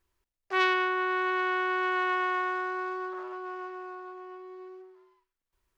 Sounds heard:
trumpet, brass instrument, musical instrument, music